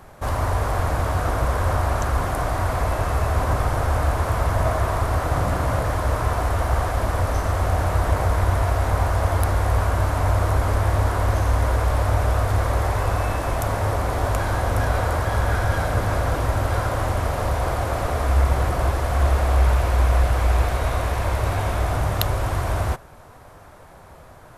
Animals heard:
American Crow